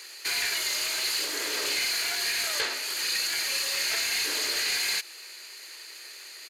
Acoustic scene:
kitchen